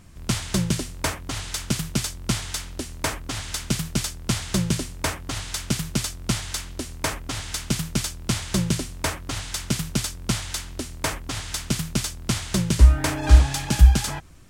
House loop patterns combined
Made in FL11, not too complicated to cut and mangle.